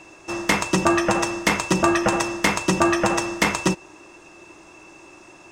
tascam dr05 + softwares 123 bpm
beats, drumloop, drum, breakbeat, beat, loop, experimental, idm, drums